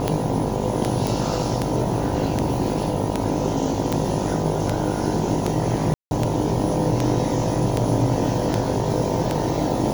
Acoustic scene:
elevator